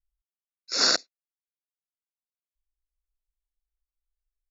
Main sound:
sniff